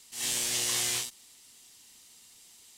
Power up sound created for a component of a game constructed in the IDGA 48 hour game making competition.